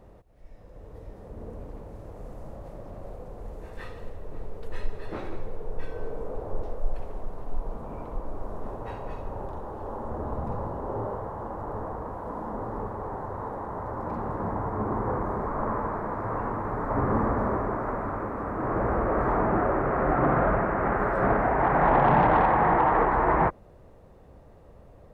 fighter on leon spain
A pair of fighter airplanes flying together over the city of Leon (Spain), recorded from my house with a Zoom H1, you can hear sounds of other neighbours into their kitchens, which is an strange contrast...
Dos "cazas" juntos de maniobras sobre León (España), grabados desde mi patio mientras los vecinos hacen la comida.
avion, caza, city, ciudad, Plane, war